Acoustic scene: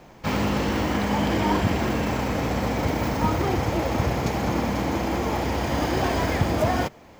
street